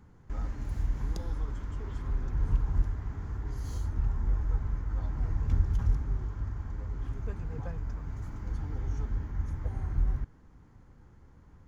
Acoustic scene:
car